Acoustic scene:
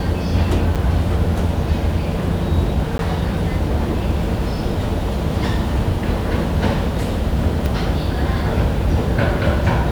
subway station